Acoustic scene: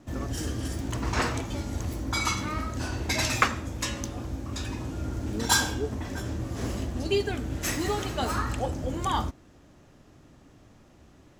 crowded indoor